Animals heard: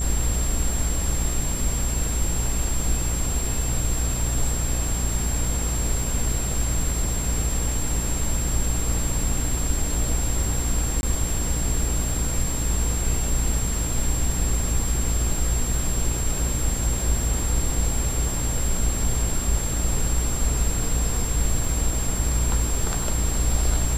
Red-breasted Nuthatch, Yellow-rumped Warbler